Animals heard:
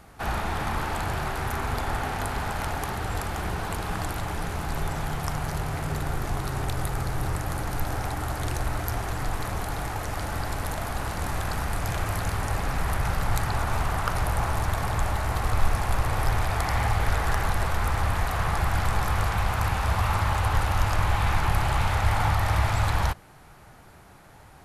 Black-capped Chickadee